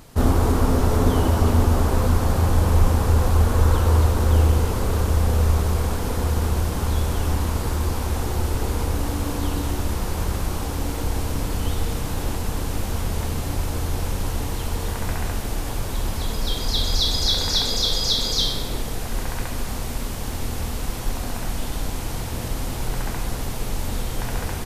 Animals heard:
Blue-headed Vireo, Downy Woodpecker, Ovenbird